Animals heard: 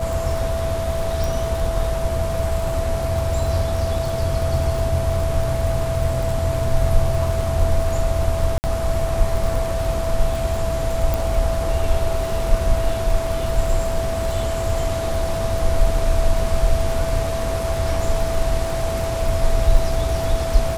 American Goldfinch